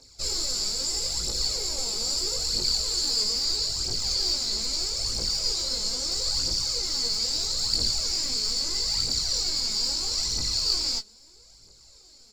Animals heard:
Amazonian Motmot, Black-faced Antthrush, Hauxwell's Thrush